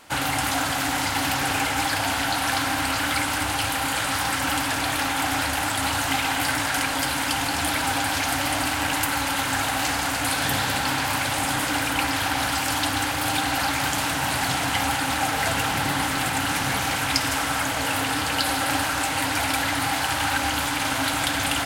WATRDrip-close-int indoor-pool ASD lib-zoom-H4N-stephan
Sound of an indoor overflowing pool.
indoor, pool, drip